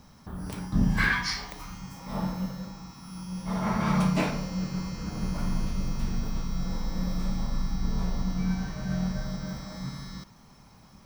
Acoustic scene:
elevator